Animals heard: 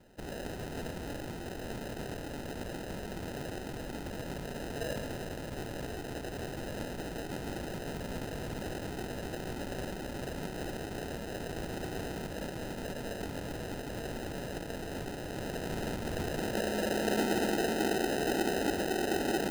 Tufted Titmouse